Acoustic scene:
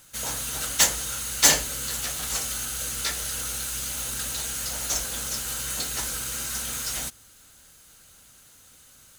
kitchen